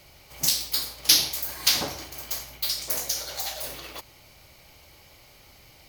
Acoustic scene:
restroom